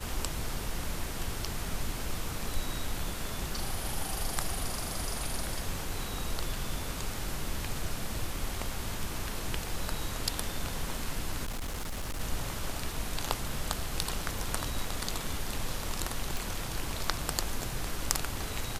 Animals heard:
Black-capped Chickadee, Red Squirrel